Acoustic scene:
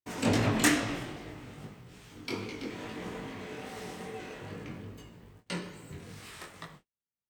elevator